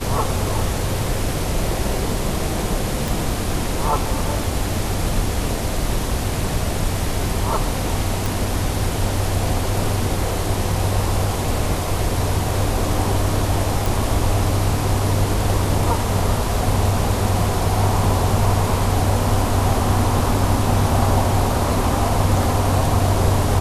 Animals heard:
Canada Goose